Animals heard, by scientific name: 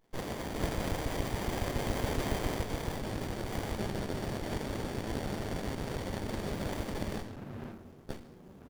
Neotibicen superbus